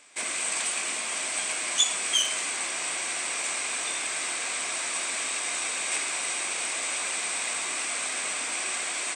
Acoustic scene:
subway station